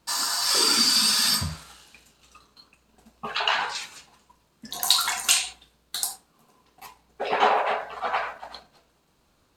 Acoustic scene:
restroom